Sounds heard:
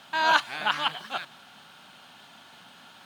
laughter, human voice